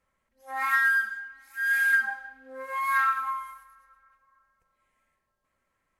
Flute Play C - 14
Recording of a Flute improvising with the note C
Acoustic, Instruments, Flute